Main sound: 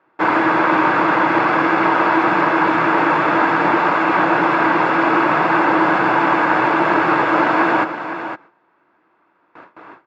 drip